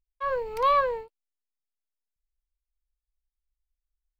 Cute creature 01
cute, voice